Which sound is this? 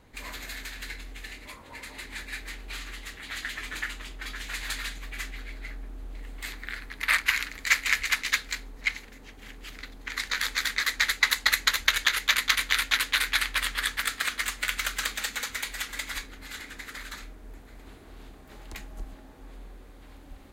experiment-no1
Audible replication of Zuccarelli's holophony (realistic sound localization) - "matchbox shaker". Although this recording should be listened with headphones (binaural method), at the end - the "vertical axis" movement is perceivable even with one earphone. This shows how easy it's to achieve certain results, without expensive equipment and with proper understanding.
shaker, axis, binaural, realistic, spatial, vertical, holophony, effect